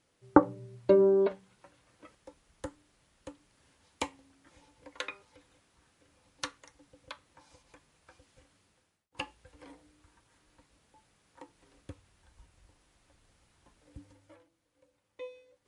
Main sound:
violin